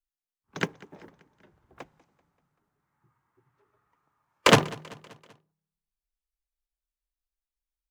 Horsewagon door o:c
Horsewagon from 18th century